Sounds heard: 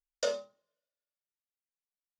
cowbell, bell